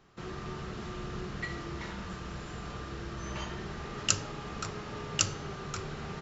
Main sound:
valve